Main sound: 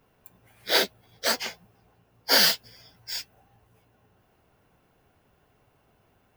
sniff